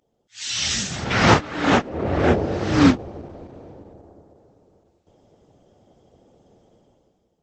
Whoosh Synth Composite 05
sound horror with knife or katana
knife, horror, evil